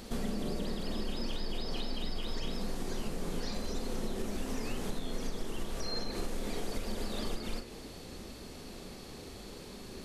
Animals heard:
Hawaii Amakihi, Warbling White-eye